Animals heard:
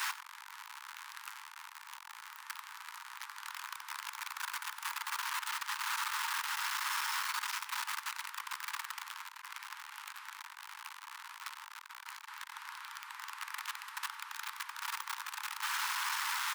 Black-throated Green Warbler